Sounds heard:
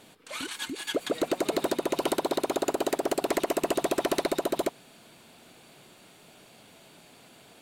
motorcycle, motor vehicle (road), vehicle